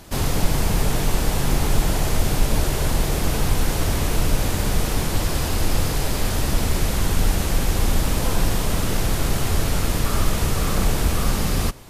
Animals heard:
American Crow, Dark-eyed Junco